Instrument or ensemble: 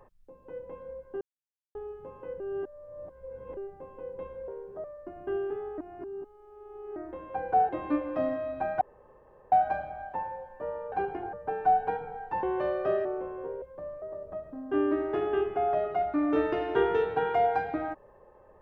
solo piano